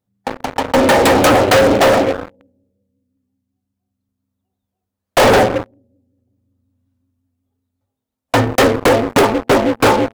Metal hit
clang, hit, metallic, steel, strocke, iron, metal